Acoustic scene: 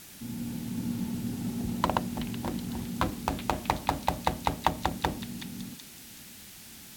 kitchen